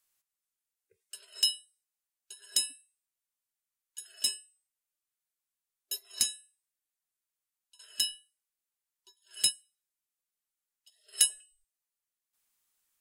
metal-sliding-several-times
Sliding a metal thing across a file: to mimic a metal lock of a box or something